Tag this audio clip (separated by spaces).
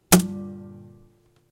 ding ting